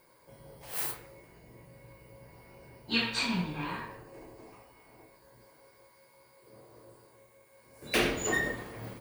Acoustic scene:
elevator